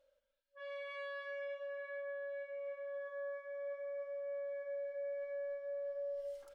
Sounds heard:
wind instrument and woodwind instrument, musical instrument, music